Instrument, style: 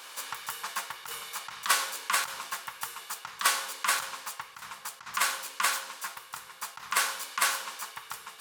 drum kit, rock